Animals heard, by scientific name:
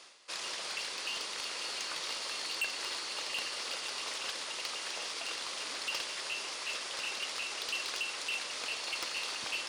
Sphaenorhynchus surdus